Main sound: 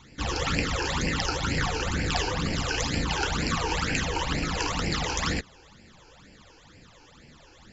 pump